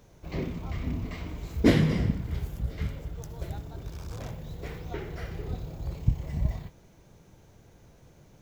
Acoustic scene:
residential area